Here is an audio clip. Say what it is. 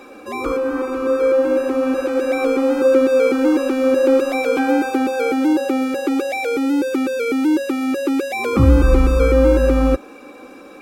"Another Realm" - Short Ethereal Track
Either decision will work. Make sure you link your creations with this music in the comments!
ethereal, futuristic, science-fiction, sci-fi